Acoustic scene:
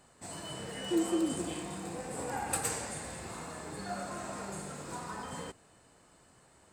subway station